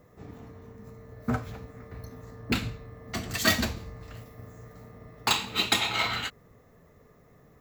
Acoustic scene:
kitchen